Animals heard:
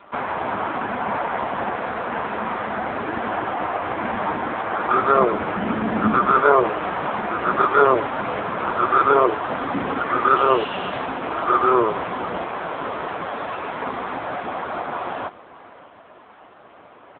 Red-winged Blackbird